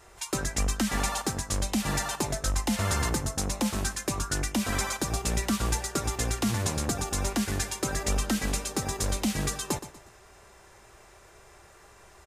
(Retro game) video game like tune. you can use this for whatever you wanna use it for! enjoy
made with splash